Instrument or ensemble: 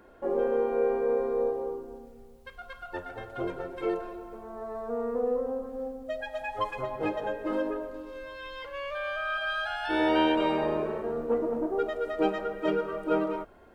wind octet